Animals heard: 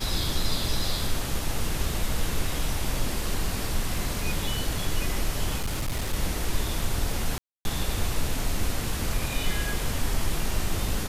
Hermit Thrush, Ovenbird, Wood Thrush